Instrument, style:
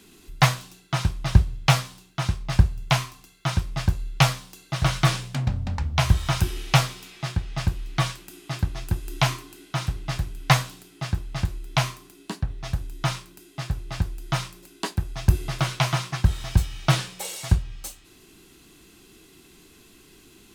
drum kit, rock